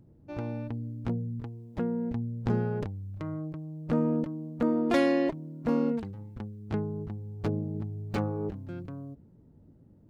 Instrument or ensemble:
acoustic guitar